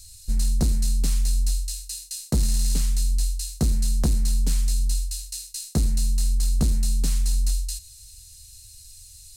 Beat aka "Face"
A simple beat-loop aka "Face".